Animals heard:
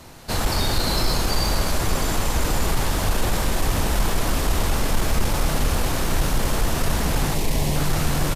Winter Wren